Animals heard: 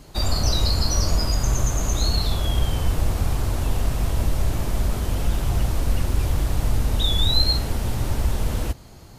Eastern Wood pewee, Winter Wren